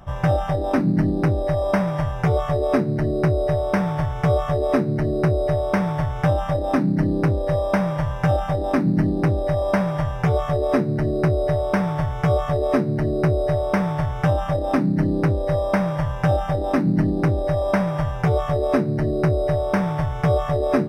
8 bit game loop 008 simple mix 3 long 120 bpm
music, 8bitmusic, 8-bit, loop, 8-bits, electro, drum, mario, sega, bass, nintendo, loops, gameboy, bpm, 8, game, josepres, 120, gamemusic, beat, free, 8bit, electronic, gameloop, synth, bit